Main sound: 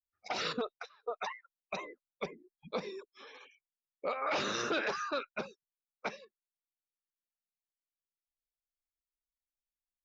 cough